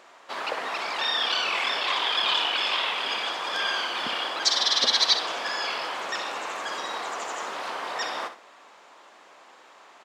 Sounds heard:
bird vocalization and bird call and bird song, bird, wild animals, animal